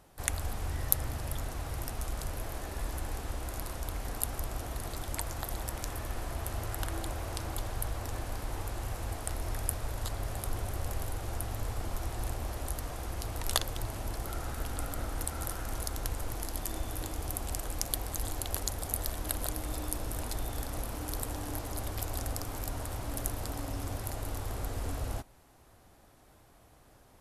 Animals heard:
American Crow